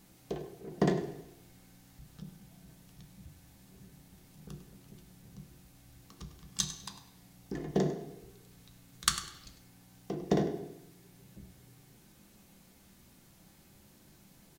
Unloading Magazine
Unloading the magazine for a Smith and Wesson 9MM
Ammo, gun, pistol, Smith-Wesson, Unloading